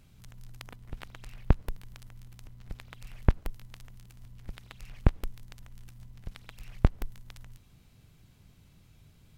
superlong staticRSWTNY
Snippets of digitized vinyl records recorded via USB. Those with IR in the names are or contain impulse response. Some may need editing or may not if you are experimenting. Some are looped some are not. All are taken from unofficial vintage vinyl at least as old as the early 1980's and beyond.
LP, vinyl, vintage, turntable, lofi, album, retro, crackle, surface-noise, noise, record